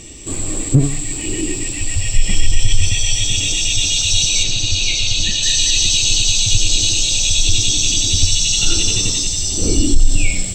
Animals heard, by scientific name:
Neotibicen tibicen